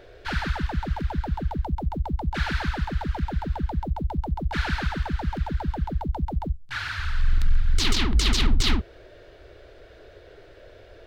The 8 Bit Gamer collection is a fun chip tune like collection of computer generated sound organized into loops